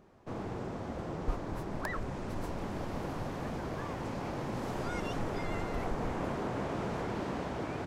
pacifica-linda-mar-ocean
the waves at linda mar, pacifica, california. kids playing in the waves.